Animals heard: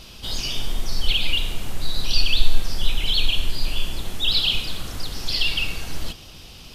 Ovenbird, Red-eyed Vireo